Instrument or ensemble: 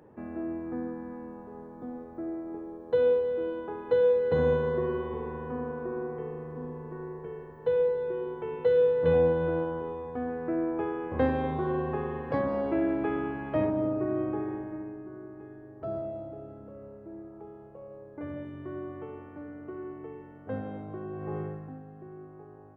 solo piano